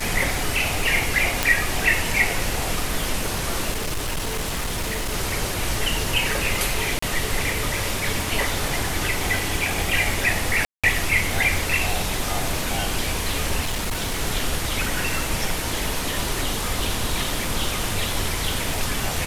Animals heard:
Yellow-whiskered Greenbul